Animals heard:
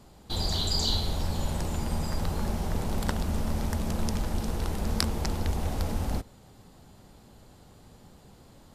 Black-throated Green Warbler, Blackburnian Warbler, Ovenbird